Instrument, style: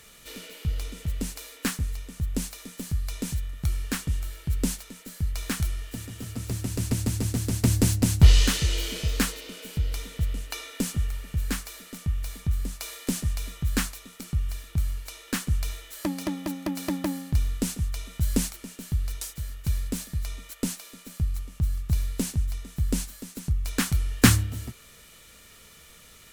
drum kit, afrocuban